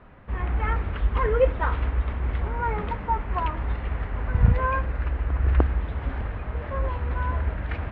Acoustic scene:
residential area